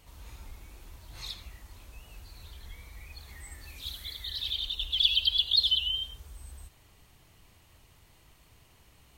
Cheshire Garden May 2020
Joyful birdsong in a cheshire garden during lockdown 2020
nature, lockdown, spring, birds, birdsong